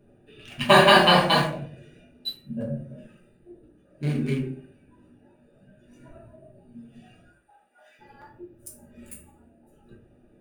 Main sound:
cough